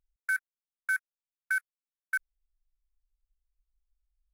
Recreating the sound of the on-screen cursor from the movie The Matrix.
Note: The sound quality of this sound will be much better when listening to the downloaded file than in the preview mode on the site.
Enjoy it. If it does not bother you, share links to your work where this sound was used.